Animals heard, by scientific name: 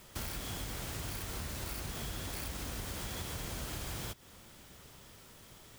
Modestana ebneri